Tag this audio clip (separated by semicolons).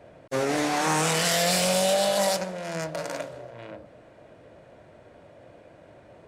gear; racing; automobile; moving; fast; vehicle; race; engine; driving; race-car; vroom; car; accelerating; speeding; motor; revving; drive; screeching; tires